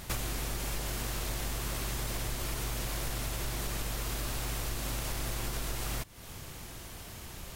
ECU-(A-XX)17+
Engine Starter Iso Synchrone
Engine, Iso, Starter, Synchrone